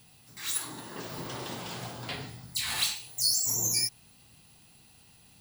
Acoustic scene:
elevator